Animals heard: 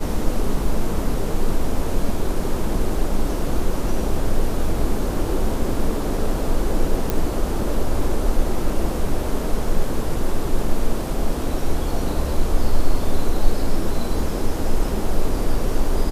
Winter Wren